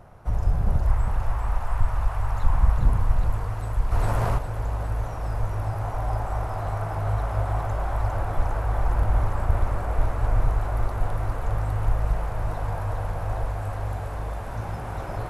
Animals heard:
Red-winged Blackbird, Song Sparrow